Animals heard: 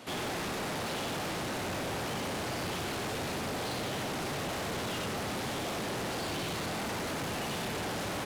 Red-eyed Vireo